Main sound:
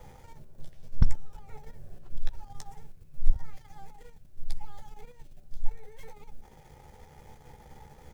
mosquito